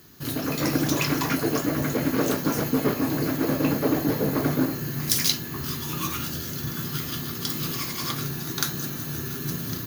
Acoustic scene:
restroom